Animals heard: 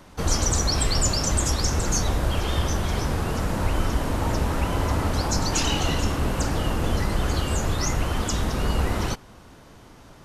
Rufous-capped Warbler